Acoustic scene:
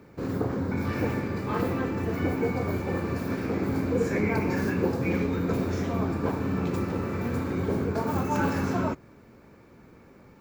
subway station